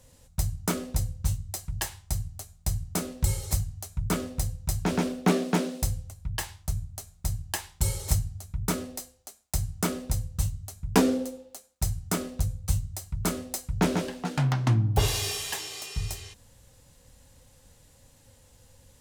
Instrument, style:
drum kit, rock